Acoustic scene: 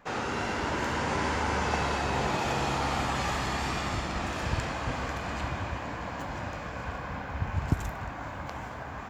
street